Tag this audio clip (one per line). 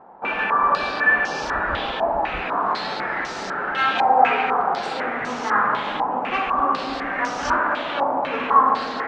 ambient
hanoi
field-recording
airport
vietnam